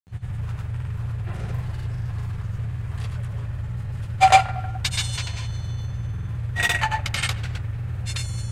Night station. The typical knock on the oil cap - crawlers check the oil in wheelsets. Conductor creak and slam doors.
Recorded 30-03-2013.
XY-stereo.
Tascam DR-40, deadcat